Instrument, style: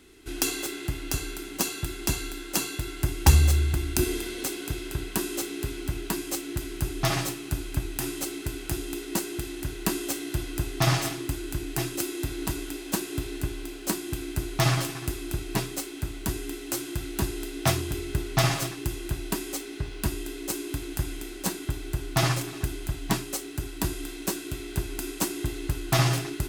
drum kit, latin